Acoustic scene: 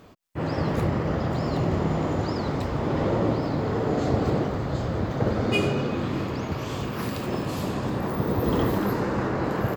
street